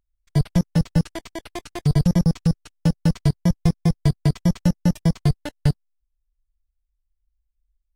8-Bit Boss appearance
This is my new 8-Bit-Boss-appearance Sound. It can be used
to clarify a boss appearance.
This Sound was made with FamiTracker.
8-bit, boss, c64, chiptune, game, nintendo, retro, sega, video